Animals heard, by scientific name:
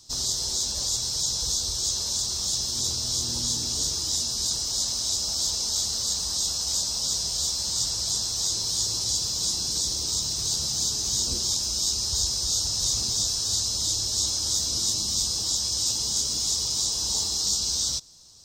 Megatibicen dealbatus